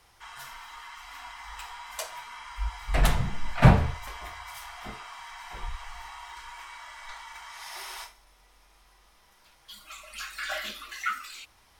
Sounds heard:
door open close, light switch, running water, toilet flushing